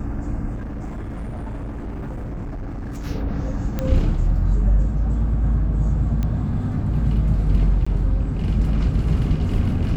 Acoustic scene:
bus